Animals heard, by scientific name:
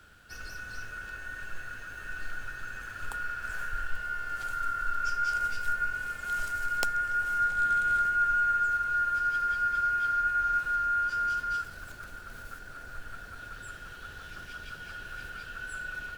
Quesada gigas